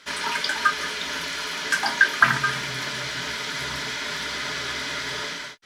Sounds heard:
toilet flushing